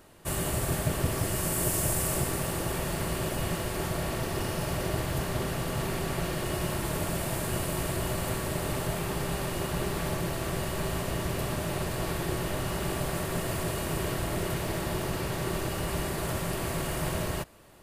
Imagining what it would sound like inside a manned habitat on Mars during a global dust storm. Mars' thin atmosphere transmits the highest frequencies of the wind and blowing dust best, leaving a thin sound of fine and coarse particles driving against the hab against the background of ventilation systems, an astronaut typing, and a loose solar panel flapping against the skin of the hab. Used the following sounds, some altered with high and low-pass filters, ring modulation/mechanize in Goldwave.
sand against hydrophones...
Keyboard typing
Phantom Quadcopter steady flight